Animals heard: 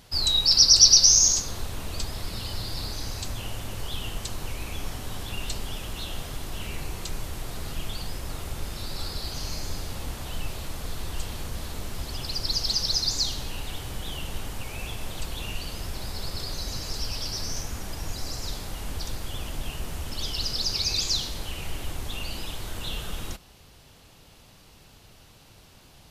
Black-throated Blue Warbler, Chestnut-sided Warbler, Eastern Chipmunk, Eastern Wood pewee, Red-eyed Vireo, Scarlet Tanager